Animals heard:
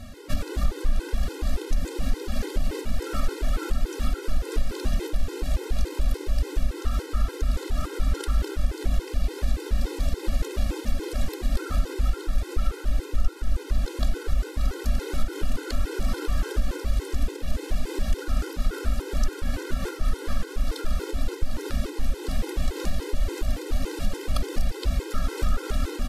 American Crow